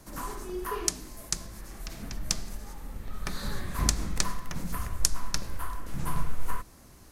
SonicSnap SASP AgataLitang
Field recordings from Santa Anna school (Barcelona) and its surroundings, made by the students of 5th and 6th grade.